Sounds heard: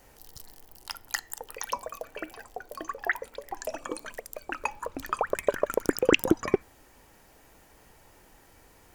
liquid